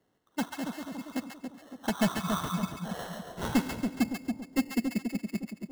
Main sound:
laughter